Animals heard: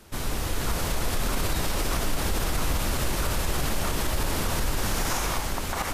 Eastern Chipmunk